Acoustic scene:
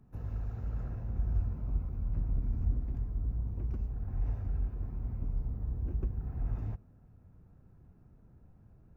car